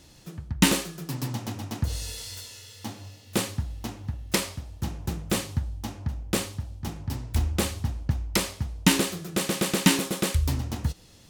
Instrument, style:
drum kit, rock